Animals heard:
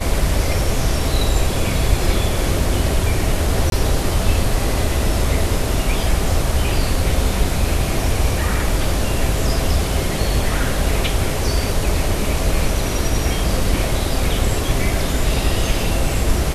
Song Sparrow, unidentified bird